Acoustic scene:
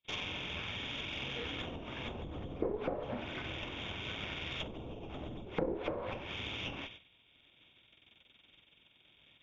restroom